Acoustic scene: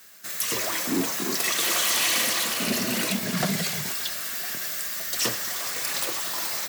kitchen